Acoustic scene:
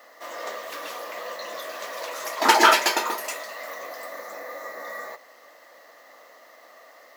restroom